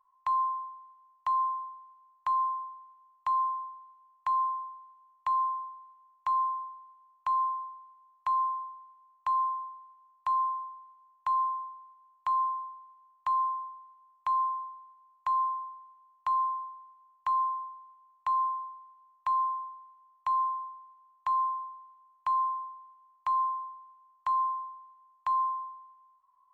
3min bell sound count
it is same repeatdly sound when 3min
bells, long, countdown, count, 3min